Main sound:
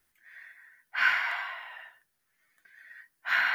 sigh